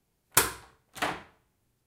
Wood door opening